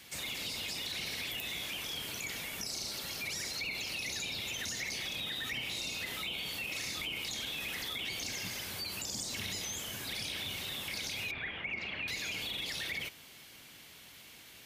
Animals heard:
White-browed Robin-Chat